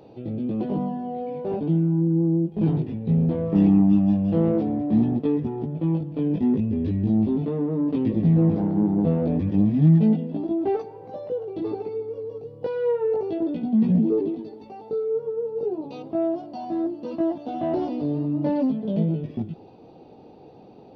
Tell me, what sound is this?
Guitar Jam 2 - S R V Wanna Be 1
I love Stevie Ray Vaughan. This is an attempt. I used a Vox Tonelab with one of the presets, I think Channel #25-ORANGE and a deluxe American Stratocaster. I plugged into a Jamlab 1/4-USB sound card to my computer to record.
blues, fender, guitar, guitar-jam, jam, riff, s-r-v-wanna-be-1, srv, stevie-ray-vaughan, stratocaster